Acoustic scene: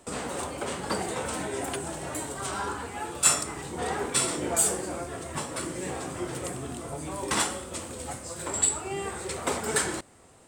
restaurant